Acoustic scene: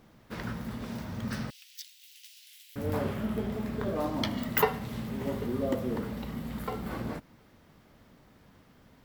restaurant